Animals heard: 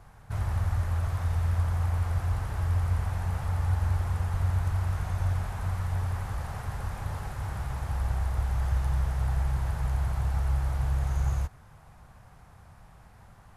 Blue-winged Warbler